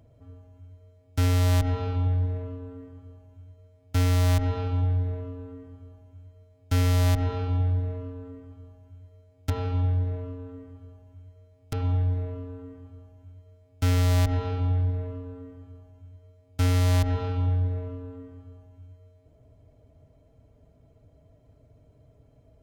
We've all been in the situation, where we needed a massive nuclear alarm sound effect. So I made one.
Please don't flag it as offensive. Yes it is a massive nuclear alarm!
alarm, alarms, blast, bomb, bombs, destruct, explosion, fx, game, games, gamesound, nuclear, nuke, nukeblast, plant, power, powerplant, self, selfdestruct, sfx, spaceship, warning, warnings